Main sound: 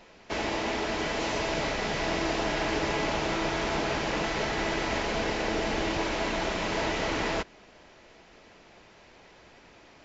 fan